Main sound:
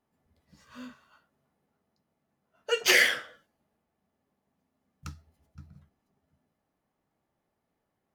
sneeze